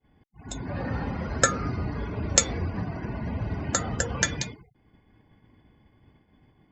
este audio hace parte del foley de "the Elephant's dream"
metal, walk, step